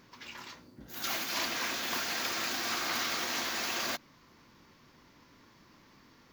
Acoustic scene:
kitchen